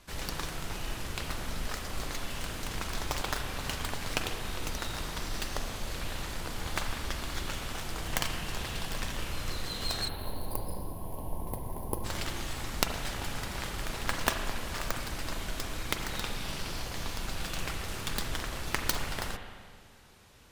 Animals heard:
Black-throated Blue Warbler, Blackburnian Warbler, Yellow-rumped Warbler